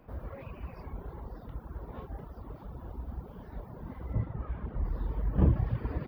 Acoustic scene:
residential area